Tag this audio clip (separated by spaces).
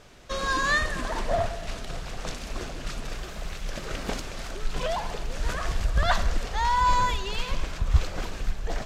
machines street temples thailand